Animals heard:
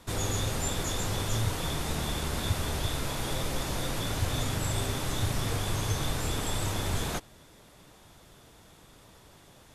Chestnut-capped Brushfinch